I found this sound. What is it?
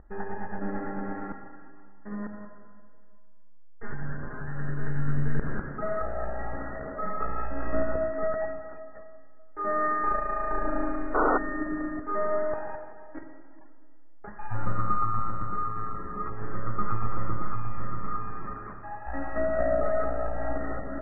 experimental 8 bit audio research 3
Old experiments using a simple 8 bit VST controlled by a midi keyboard. Recorded in real time by messing around with my effects rack in my DAW, changing effect orders on the fly, disabling and enabling things etc. Very fun stuff :D
dissonant, broken, experimental, lo-fi, effects, noise, vgm, computer, glitch, alien, harsh, 8-bit, chiptune